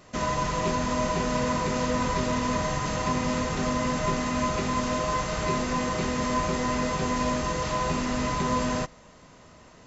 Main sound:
slide rail